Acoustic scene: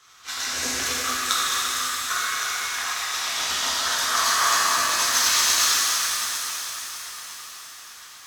restroom